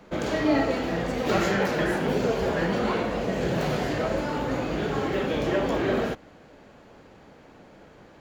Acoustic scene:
crowded indoor